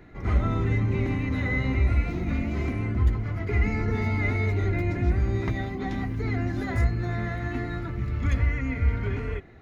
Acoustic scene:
car